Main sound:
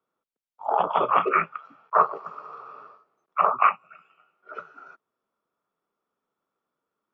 sniff